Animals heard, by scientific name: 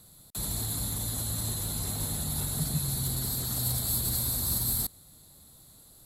Neocicada hieroglyphica